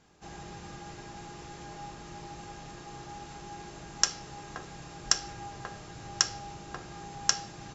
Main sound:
valve